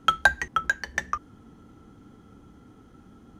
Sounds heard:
marimba and xylophone, mallet percussion, percussion, musical instrument, music